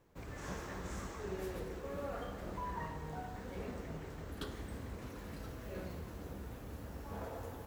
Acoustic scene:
elevator